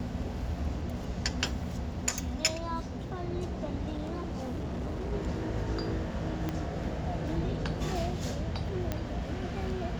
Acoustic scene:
restaurant